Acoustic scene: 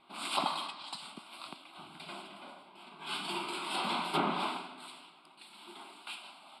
kitchen